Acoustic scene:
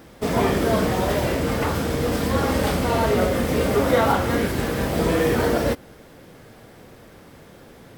restaurant